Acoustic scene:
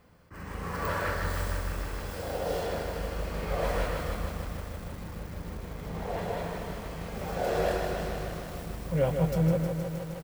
car